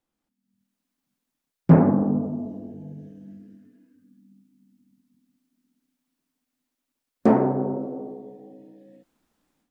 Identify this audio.
timp modhits
some 'modified' timpani hits. various techniques such as damping the head with one hand, striking and then pressing or sliding with the mallet, playing with fingers, etc. 'performed' (i am not a timpanist) on both drums, tuned to G (low) and C (high). mono, mic positioned about 80 cm above and between drums.
drum, drums, flickr, hit, percussion, timpani